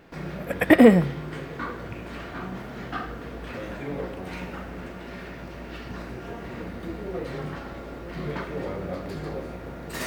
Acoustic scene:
cafe